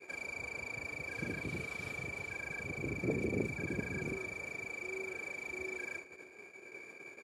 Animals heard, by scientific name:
Oecanthus californicus